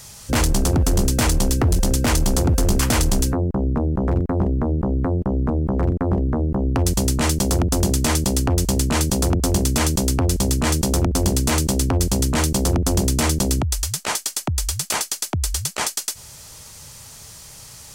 Plays somewhere in Sonic old video games, created in LMMS